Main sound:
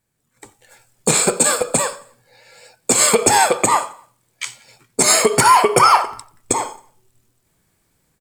cough